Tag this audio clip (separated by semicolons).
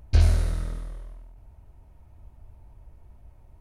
sample; multi; synth